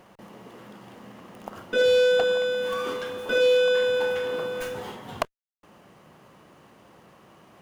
This is a common middle school High school Bell Tone Like my other one but shorter
keys, instrument, common, horror, sound, hammer, harp, tone, string, tension, School, hit, sustain, piano, spooky, acoustic, hand-inside, pedal